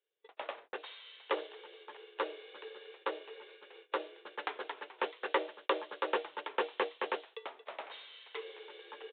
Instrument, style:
drum kit, rock